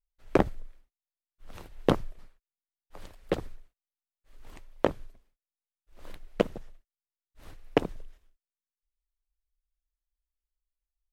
Footsteps Mountain Boots Rock Jump Sequence Mono
Footsteps, Jump and Land on Rock (x6) - Mountain Boots.
Gear : Rode NTG4+